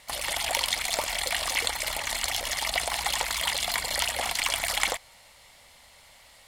Rain water pours out of pipe.
Recorded: 14-06-2013.
XY-stereo, Tascam DR-40, deadcat